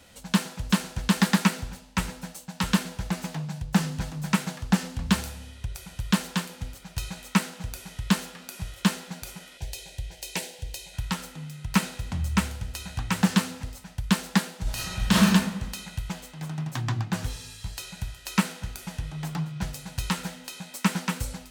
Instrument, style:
drum kit, latin